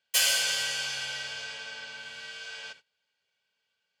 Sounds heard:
hi-hat, cymbal, percussion, musical instrument, music